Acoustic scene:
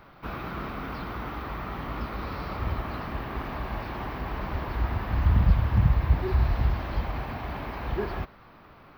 park